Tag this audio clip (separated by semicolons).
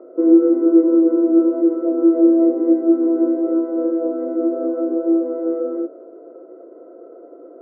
lonely; drone; beautiful; sad; ambient; evolving; smooth; dreamy